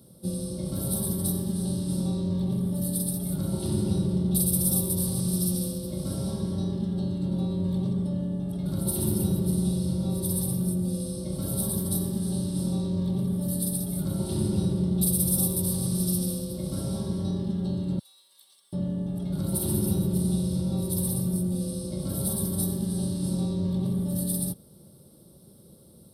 playsound aw czerwińska
Piece of sound production made by my student Anna Weronika Czerwińska. She paricipates in Ethnological Workshops. Anthropology of sound that I conduct in the Department of Ethnology and Cultural Ethnology at AMU in Poznań.
anthropology-of-sound, music, Pozna, synth, ambience